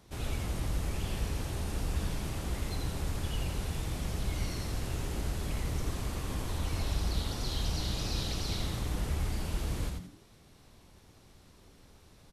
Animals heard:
Gray Catbird, Ovenbird